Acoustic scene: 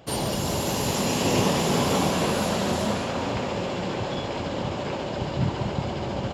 street